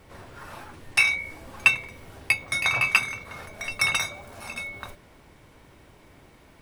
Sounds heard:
chatter, chink and clink, human group actions, glass